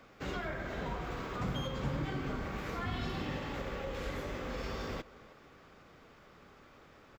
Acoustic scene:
subway station